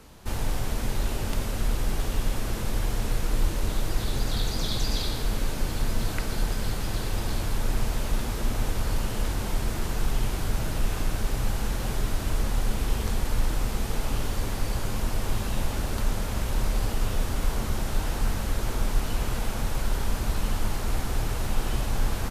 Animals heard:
Ovenbird, Red-eyed Vireo